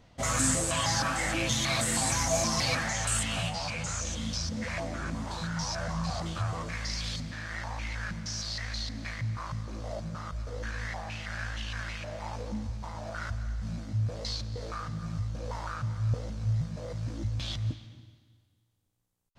Filter Dance
Another spacey sound from my Roland GR-33 Guitar Synth.